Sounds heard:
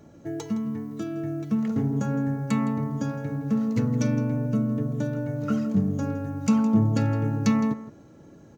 acoustic guitar, guitar, plucked string instrument, musical instrument, music